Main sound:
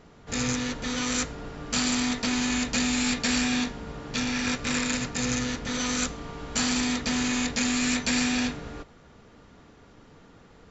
slide rail